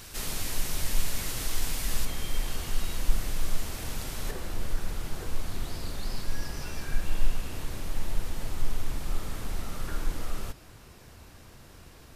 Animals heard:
American Crow, Hermit Thrush, Northern Parula, Red-winged Blackbird